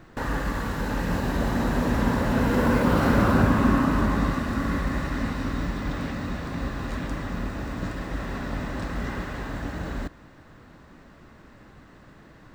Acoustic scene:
street